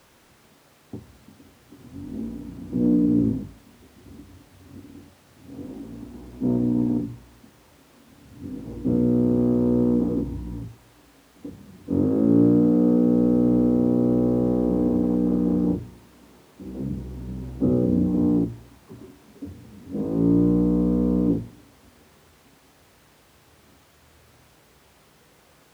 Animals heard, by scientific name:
Chorthippus mollis